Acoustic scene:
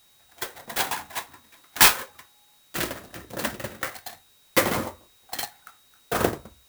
kitchen